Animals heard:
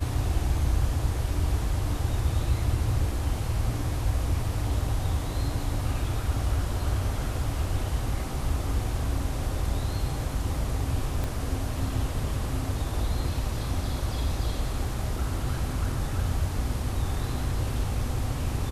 American Crow, Eastern Wood-Pewee, Ovenbird